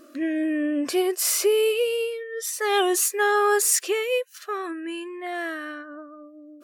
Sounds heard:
female singing, human voice, singing